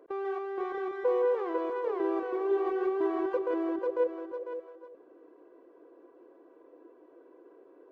portamento-little-loop
Synth sound created in ICHI. 124 bpm
These loops were created for a track which was a collab with AlienXXX for the Thalamus Lab 'Open collaboration for the creation of an album'
portamento, melodic, 124, electronic, electro, legato, ambient, 124-bpm, synth, loop